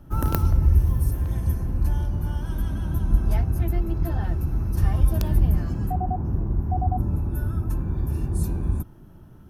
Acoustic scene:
car